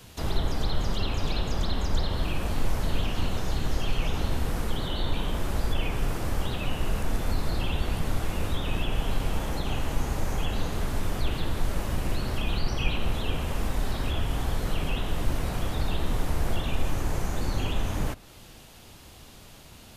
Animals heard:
Black-and-white Warbler, Ovenbird, Red-eyed Vireo, White-throated Sparrow